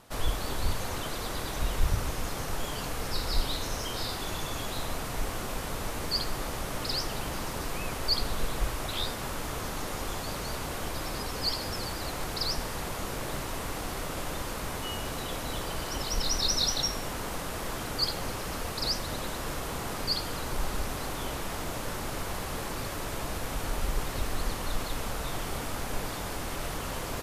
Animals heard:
Dusky Flycatcher, Fox Sparrow, MacGillivray's Warbler, Yellow-rumped Warbler